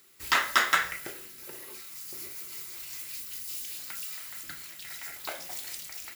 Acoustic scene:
restroom